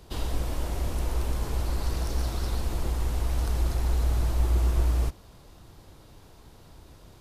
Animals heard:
American Redstart, Ovenbird